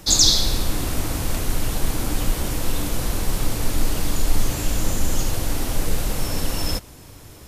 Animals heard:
Black-throated Green Warbler, Northern Parula, Ovenbird